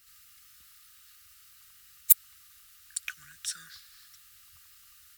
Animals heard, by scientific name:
Poecilimon ornatus